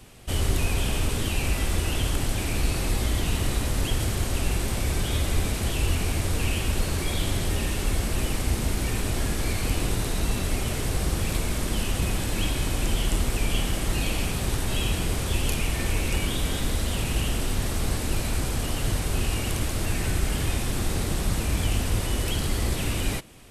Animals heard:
Scarlet Tanager